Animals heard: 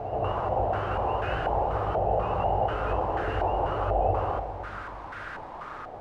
Swamp Sparrow